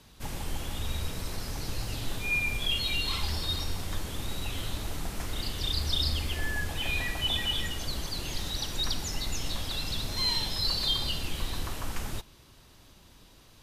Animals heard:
Chestnut-sided Warbler, Eastern Wood pewee, Hermit Thrush, Indigo Bunting, Mourning Warbler, Red-eyed Vireo, Yellow-bellied Sapsucker